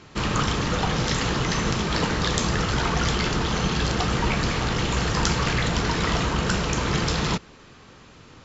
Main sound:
pump